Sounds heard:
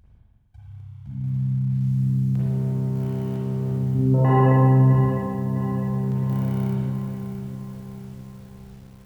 keyboard (musical), musical instrument, music